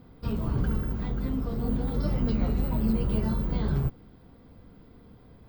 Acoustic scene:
bus